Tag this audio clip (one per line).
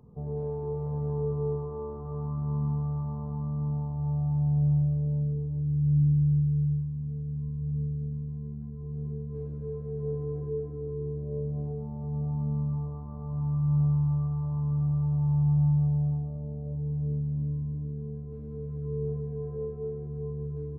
ambient
layer
sound
electronic
abstract